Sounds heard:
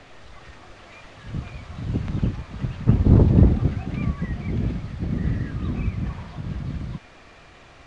thunder, thunderstorm